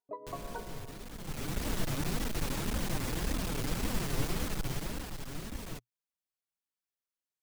Task successful sfx
An happy chord, to indicate a dialog box or any positive event.
good, soundeffect, positive, happy, sfx, success, game, videogame, sounddesign, minimalistic